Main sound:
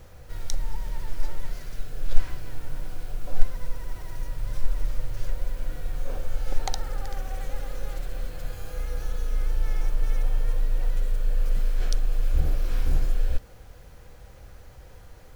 mosquito